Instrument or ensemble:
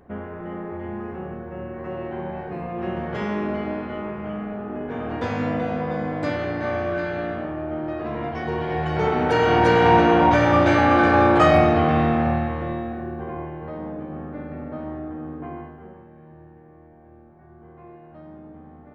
solo piano